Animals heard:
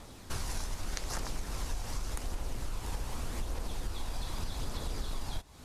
Ovenbird